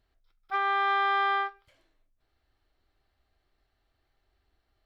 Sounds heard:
wind instrument and woodwind instrument, musical instrument, music